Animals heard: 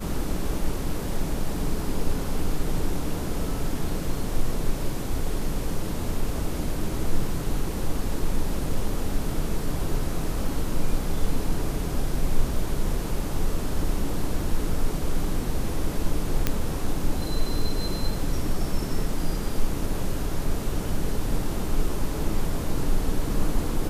White-throated Sparrow